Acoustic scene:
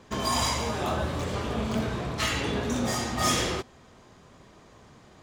restaurant